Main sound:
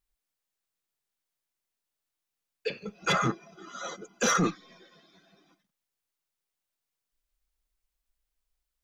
cough